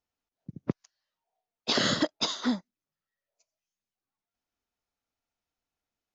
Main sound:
cough